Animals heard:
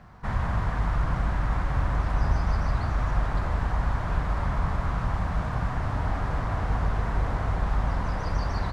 Yellow Warbler